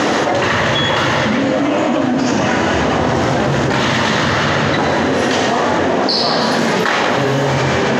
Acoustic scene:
subway station